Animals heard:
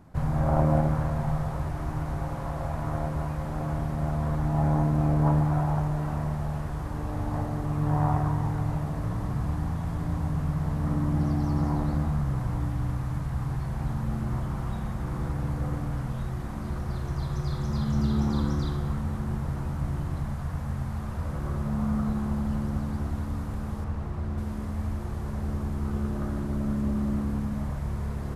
Ovenbird, Yellow Warbler